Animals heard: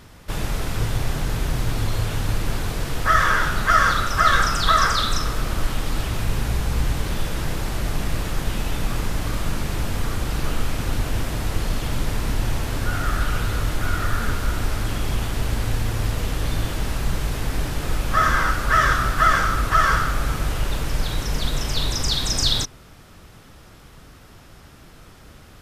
American Crow, Ovenbird